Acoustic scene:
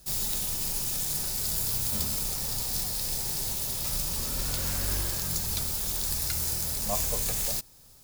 restaurant